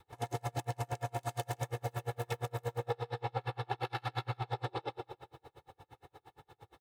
Home office paper shredder shredding personal mail.